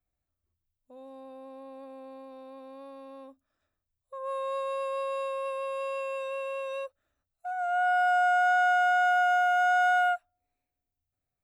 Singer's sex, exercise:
female, long tones